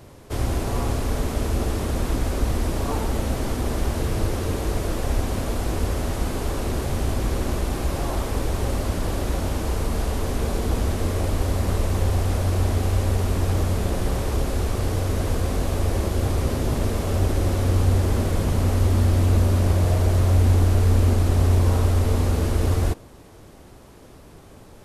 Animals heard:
Canada Goose